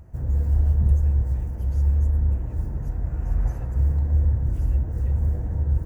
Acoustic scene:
car